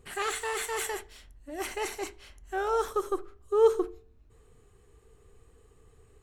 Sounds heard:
laughter, human voice